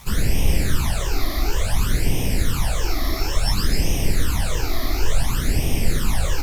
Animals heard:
Black-throated Green Warbler